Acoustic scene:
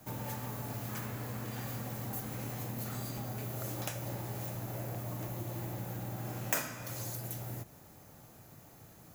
elevator